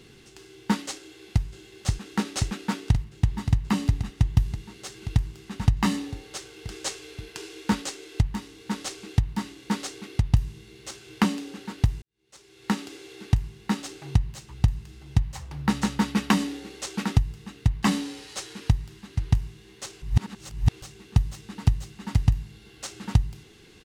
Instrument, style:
drum kit, jazz